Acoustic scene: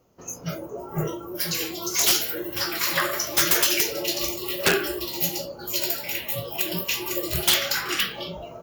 restroom